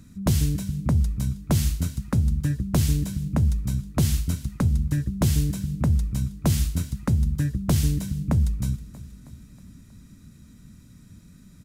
PHAT Bass&DrumGroove Dm 25
My “PHATT” Bass&Drum; Grooves
Drums Made with my Roland JDXI, Bass With My Yamaha Bass
Loop-Bass, New-Bass, Jazz-Bass, Bass-Samples, Funky-Bass-Loop, Ableton-Loop, Beat, Logic-Loop, Bass, Compressor, Bass-Groove, Groove, Fender-PBass, Drums, jdxi, Ableton-Bass, Funk-Bass, Soul, Funk, Bass-Loop, Fender-Jazz-Bass, Synth-Loop, Synth-Bass, Bass-Recording, Hip-Hop, Bass-Sample